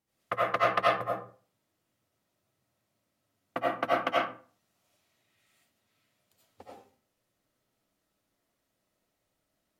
knocking wooden door and moving things over wooden surface